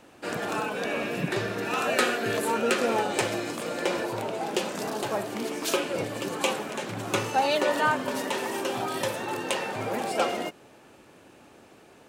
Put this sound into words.
ljubljana musicians1
Musicians playing near the Butcher's bridge in Ljubljana. Spetember 2012.
Ljubljana, musicians